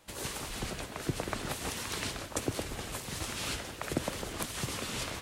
short train cross countryside + steps
countryside : steps - walking on beton, little walking on grit , horse, dog, dogs, birds
countryside, walk, steps, train, ambience